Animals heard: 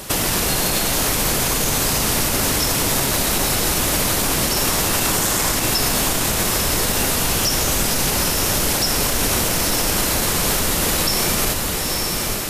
American Redstart, Black-throated Green Warbler